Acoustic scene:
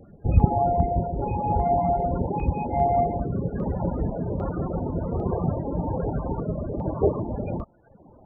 subway station